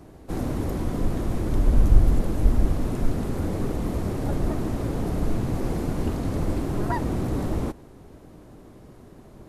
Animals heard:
Canada Goose